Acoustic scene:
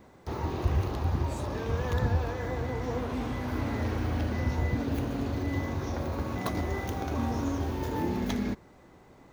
street